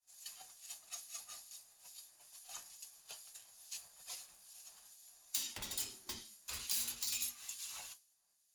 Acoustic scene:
kitchen